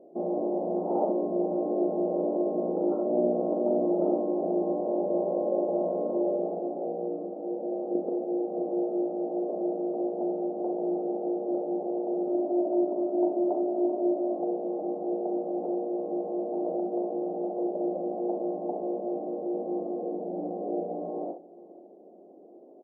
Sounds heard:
coffee machine, cutlery dishes, keyboard typing